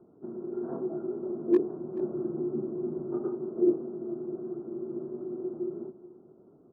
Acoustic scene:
subway